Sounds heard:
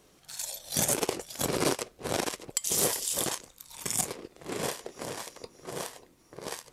chewing and mastication